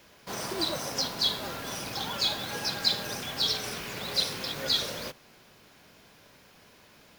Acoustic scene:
park